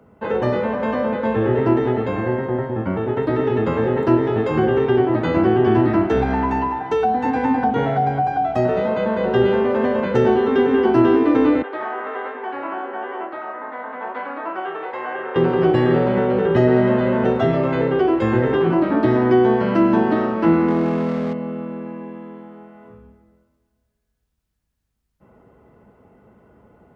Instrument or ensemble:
solo piano